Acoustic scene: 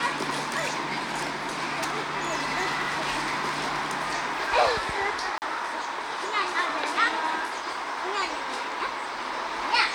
park